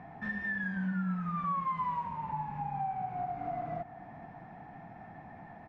a sound of a police car going past
funny, effect, game, sound, sfx